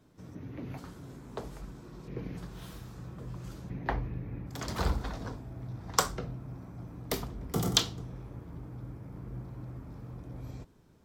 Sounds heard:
footsteps, window open close